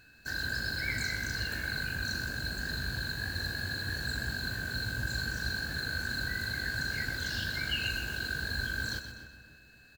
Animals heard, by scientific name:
Gryllotalpa gryllotalpa